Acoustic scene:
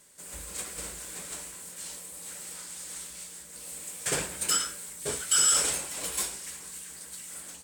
kitchen